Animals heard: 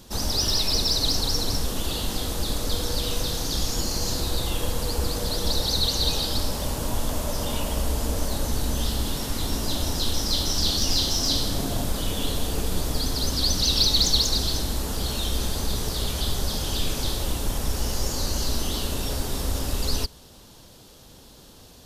Chestnut-sided Warbler, Northern Parula, Ovenbird, Red-eyed Vireo, Wood Thrush